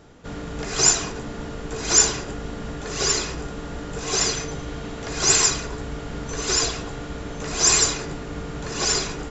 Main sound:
slide rail